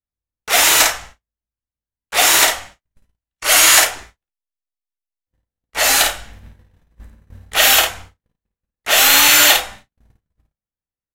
Hitachi DS12DVF3 power screwdriver. Driving fordward and backwards. Shoert drives. Recorded with Zoom H4 handy recorder.
electric, power-tool, skrewdriver